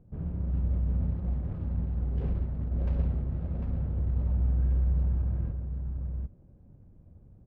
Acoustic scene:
bus